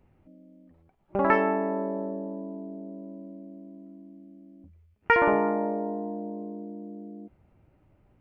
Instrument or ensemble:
electric guitar